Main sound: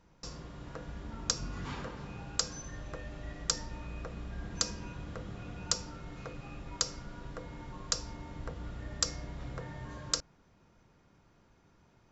valve